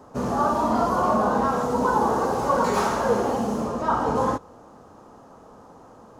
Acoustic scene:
crowded indoor